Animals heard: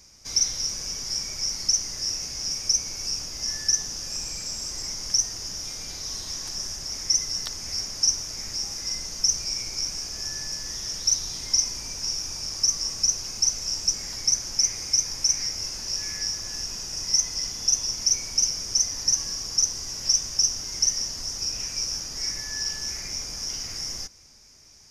Dusky-capped Greenlet, Gray Antbird, Hauxwell's Thrush, Purple-throated Fruitcrow, Screaming Piha